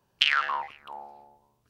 Jaw harp sound
Recorded using an SM58, Tascam US-1641 and Logic Pro